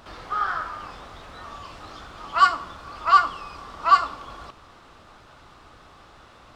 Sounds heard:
crow, bird, wild animals, animal